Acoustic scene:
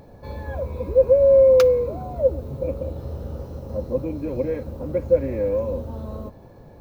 car